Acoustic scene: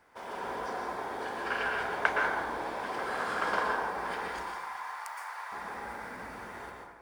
street